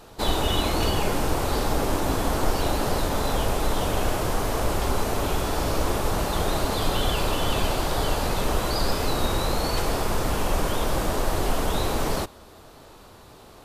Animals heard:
Black-capped Chickadee, Eastern Wood pewee, Red-breasted Nuthatch, Red-eyed Vireo, Veery